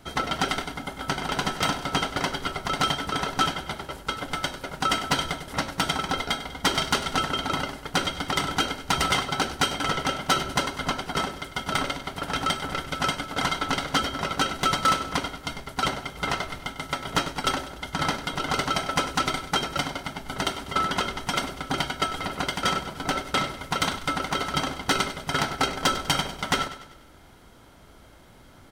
Japanese Ceramic Rice Pot
A traditional ceramic Japanese rice pot cooking a fresh pot of short-grain white rice. Recorded in a home in Shinagawa, Tokyo in December 2013.
rice, hissing, boiling, pressure, cooker, bubbling, clattering, food, kitchen, wet, metal, Tokyo, traditional, bubble, boil, stove, cook, hot, kettle, cup, steam, Shinagawa, water, cooking, pot, Japan, froth, ceramic